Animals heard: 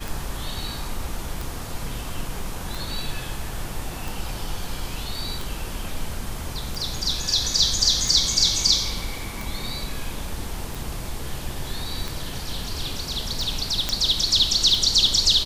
Blue Jay, Hermit Thrush, Ovenbird, Pileated Woodpecker